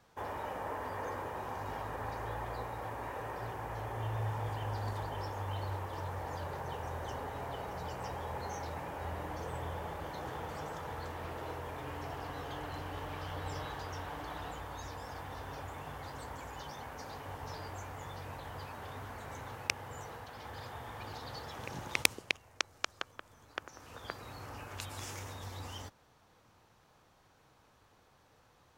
Riverside ambiance 1
birds, nature, ambience, spring, ambient, bird, ambiance, field-recording, forest, birdsong